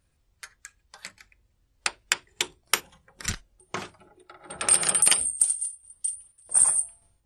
You unlock a chain and pull it off something - a sound effect for an online game I and my nine-year-old brother made:
chain, chains, clatter, clink, jingle, jingling, key, keychain, links, lock-pick, loose, metal, release, tinkle, unchain, unlock